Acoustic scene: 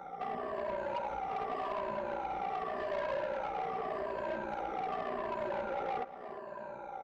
subway station